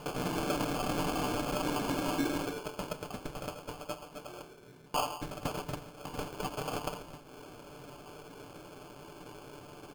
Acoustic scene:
restroom